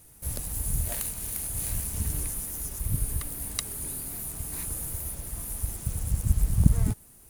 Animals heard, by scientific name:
Stenobothrus lineatus